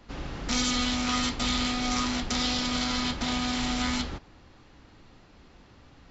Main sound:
slide rail